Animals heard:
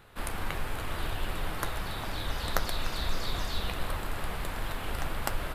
Ovenbird, Red-eyed Vireo